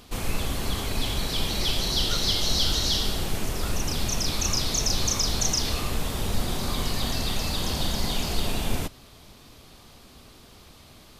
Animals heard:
American Crow, American Robin, Ovenbird, Scarlet Tanager